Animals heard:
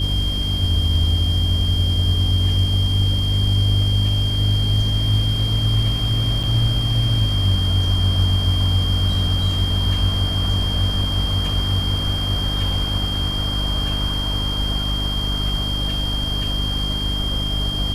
Common Grackle